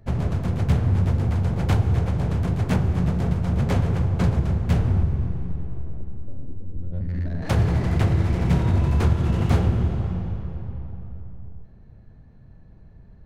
trailer build
A 12 sec trailer tension builder using plugins "Serum" and "Action Stikes".
I used a preset in Action Strikes and did a little bit of modifying.
With Serum I synthesized the sound from scratch using many of its parameters.
Trailer, ActionStrikes, Serum